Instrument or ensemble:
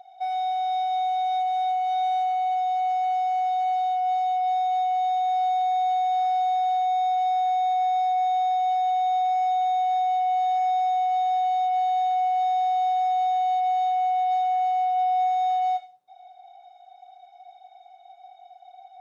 baroque alto recorder